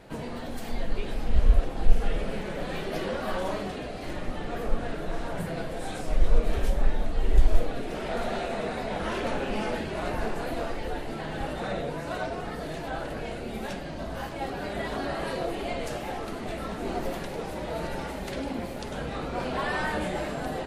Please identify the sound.
Universidad Catolica Andres Bello Caracas. Cafe
UCAB Main Cafe. Spanish speaking students. Crowded. Recorded with Zoom H4.
Caracas, Bello, Montalban, Andres, Catolica, Cafetin, Universidad